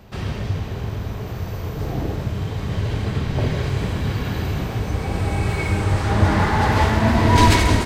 Trainstation starting train
Field recording of an electric train starting at a Dutch trainstation.
closing, doors, Locomotive, Platform, Railway, start, starting, Station, Train